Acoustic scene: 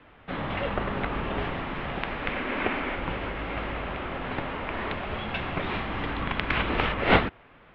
elevator